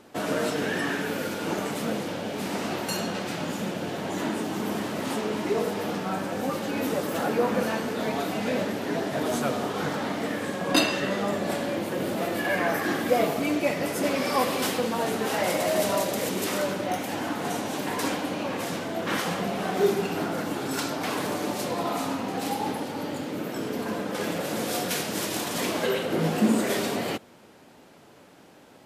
a busy cafe